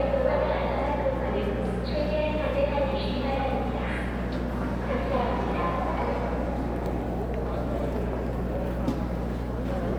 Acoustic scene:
subway station